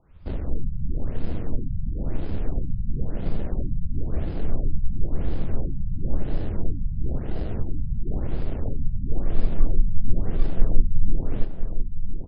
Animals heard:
Golden-crowned Kinglet